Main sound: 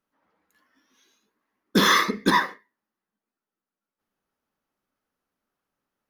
cough